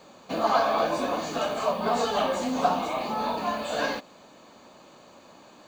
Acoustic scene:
crowded indoor